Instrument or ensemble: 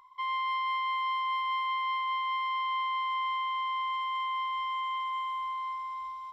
oboe